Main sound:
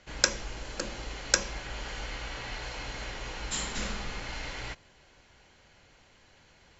valve